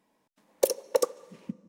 Elevator Button 2
Button, Elevator, click, push, pushing, switch